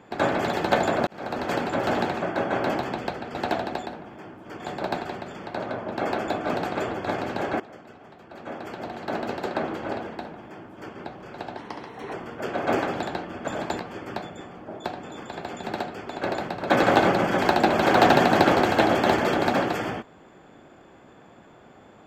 GGB 0412 Construction Sign N
Contact mic recording of a construction warning sign mounted to chain link fence on the Golden Gate Bridge in San Francisco, CA, USA near the northeast pedestrian approach, Marin County side. Recorded August 20, 2020 using a Tascam DR-100 Mk3 recorder with Schertler DYN-E-SET wired mic attached to the cable with putty. Normalized after session.
construction-sign, Golden-Gate-Bridge, contact-mic, contact-microphone, Schertler, Marin-County, San-Francisco, contact, field-recording, bridge, Tascam, mic, metal, wikiGong, DR-100-Mk3, DYN-E-SET, construction, steel, sign